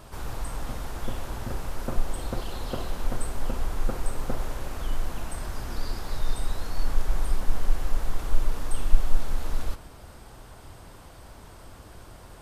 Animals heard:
Eastern Wood pewee, Mourning Warbler